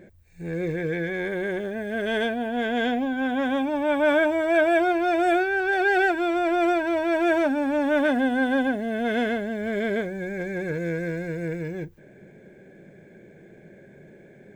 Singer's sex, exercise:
male, scales